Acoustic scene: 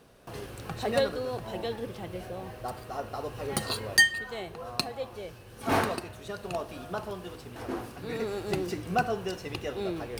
restaurant